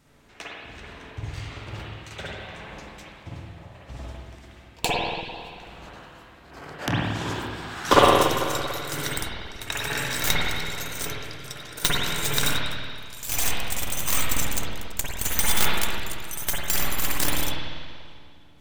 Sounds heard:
footsteps, keychain, light switch